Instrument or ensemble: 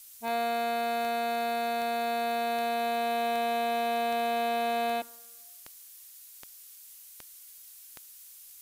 accordion